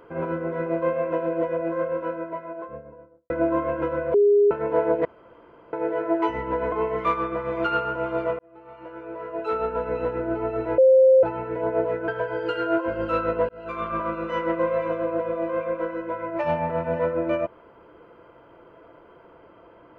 Desert ambient music
I recently came across a weird instrument on FL-studio that really captivated me. It is a mix between a synth and a guitar (in my opinion) and I liked the mood of it. What resulted with experimenting is this weird desert like ambient music that can be looped if neccesary.
Made with FL studio 21.
ambience, ambient, atmosphere, cinematic, dark, desert, drone, mood, music, processed, sci-fi, synth, vibe, weird